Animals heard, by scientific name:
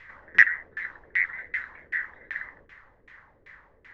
Boana bischoffi